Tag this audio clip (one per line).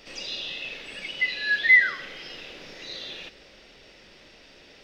pirol
field-recording
forest
nature
oriole
bird
spring
birdsong